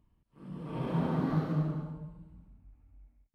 More straw sounds. There are 7 individual tracks here, each a different plastic drinking straw sound given liberal doses of Audacity gverb and lowered in pitch between two and 6 steps or so, and layered one atop the other. I generally pan the lower sounds left and the higher ones right.
fi, sci-fi, science, fiction, horror, science-fiction, howl, roar, monster, sci